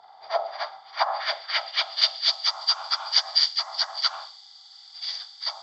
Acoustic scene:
kitchen